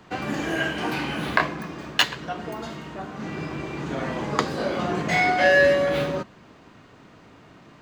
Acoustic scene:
restaurant